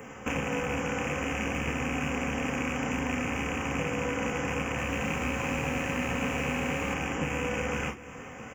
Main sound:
slide rail